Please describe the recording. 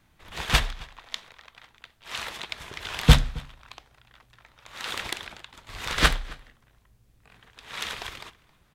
Brown paper bag crumpling, rumpling, wrapping. Recorded with Rode mic on Zoom H4N.
bag, crumple, paper, paperbag, wrap, wrapping